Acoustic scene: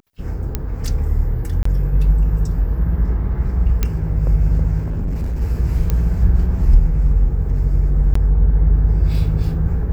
car